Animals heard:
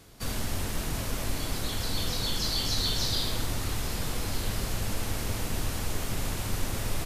Black-throated Green Warbler, Ovenbird